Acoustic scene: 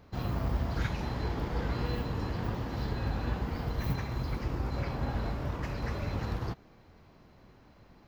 park